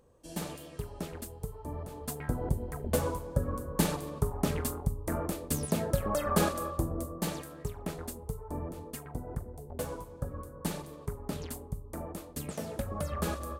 Small Sisters
140bpm, E, loop, Mixolydian, music